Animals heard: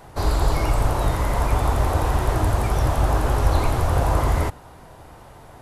Wood Thrush